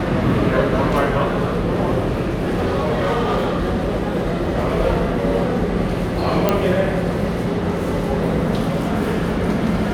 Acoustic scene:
subway station